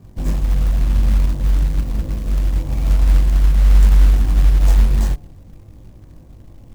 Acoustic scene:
elevator